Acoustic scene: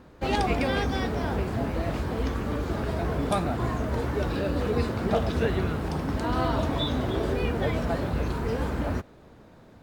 residential area